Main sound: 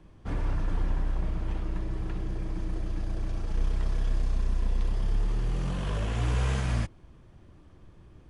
car